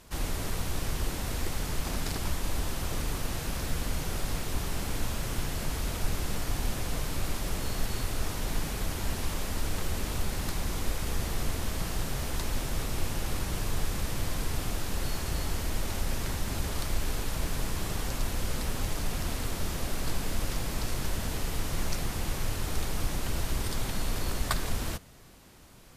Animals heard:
Black-throated Green Warbler